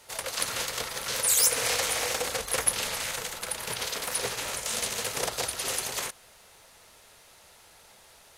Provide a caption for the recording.
30 Years old Shutter Blinds Sound Effect
We have 30 years old window blinds around the house and I recorded the Up and Down from the outside of the building with my Zoom H6 in 92/24 HD!
windowblind, windowsound, squeezing, open, scary, shutters, pulling, lifting, sliding, blinds, window